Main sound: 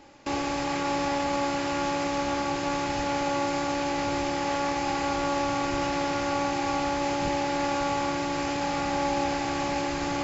fan